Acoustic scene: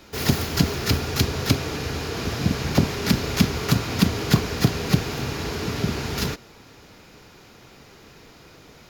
kitchen